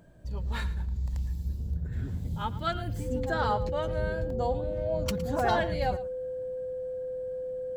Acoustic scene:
car